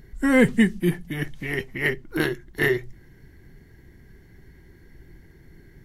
weird laughter 2
evil, laugh, laughing, laughter